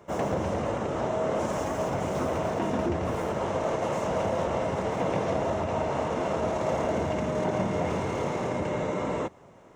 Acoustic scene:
subway